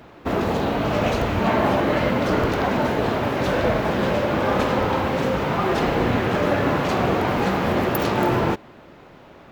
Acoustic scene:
crowded indoor